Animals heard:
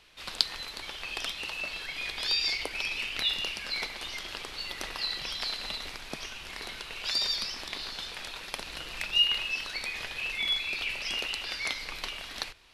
Apapane, Hawaii Amakihi, Red-billed Leiothrix